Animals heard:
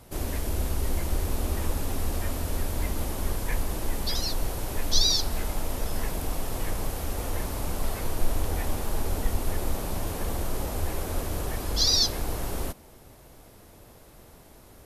Erckel's Francolin, Hawaii Amakihi